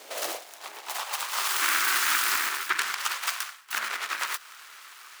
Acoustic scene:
restroom